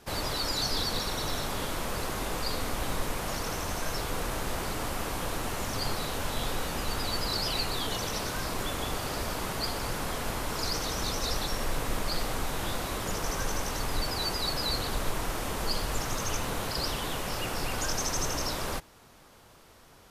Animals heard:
Dusky Flycatcher, MacGillivray's Warbler, Mountain Chickadee, Mountain Quail, Yellow-rumped Warbler